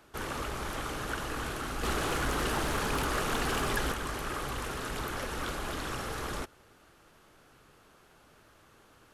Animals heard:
American Woodcock